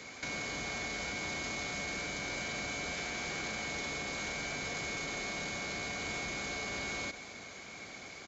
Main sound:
pump